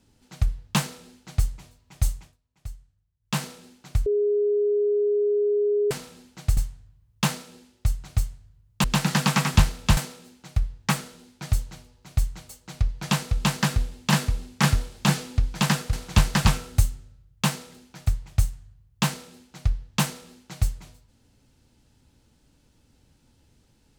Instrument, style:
drum kit, hiphop